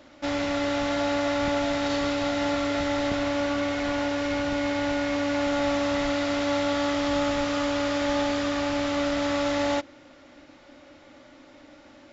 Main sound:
fan